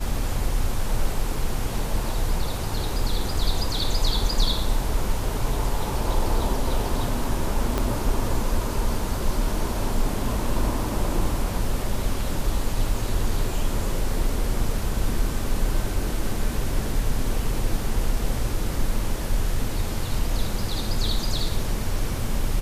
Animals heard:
Ovenbird